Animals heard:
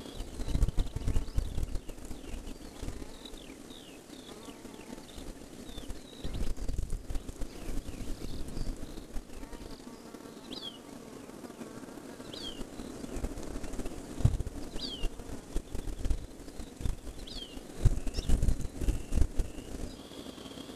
Eurasian Skylark, Hawaii Amakihi